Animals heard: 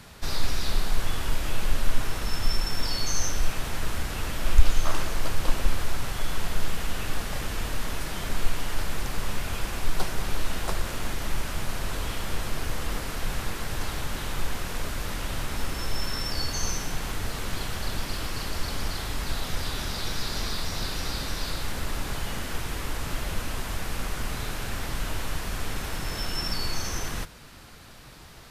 Black-throated Green Warbler, Ovenbird, Red-eyed Vireo